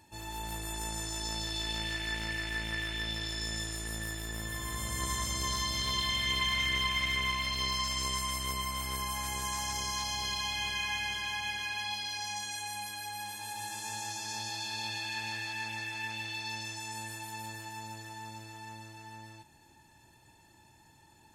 Senatehorrial Halloween 4
Inspired by recent US Senate hearings, here are some scary music fragments just in time for Halloween.
spooky, ghastly, sinister, haunted, cinematic